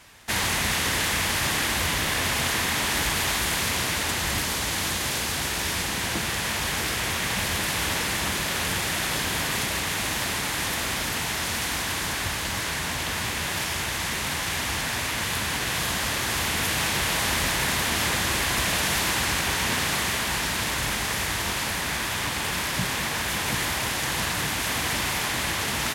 Tuuli saaren puissa metsässä / Wind humming in the trees on an island, forest
Puuskainen tuuli suhisee lehtipuissa.
Paikka/Place: Suomi / Finland / Espoo
Aika/Date: 20.08.1984